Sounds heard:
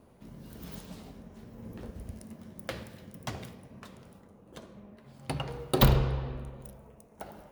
door open close, footsteps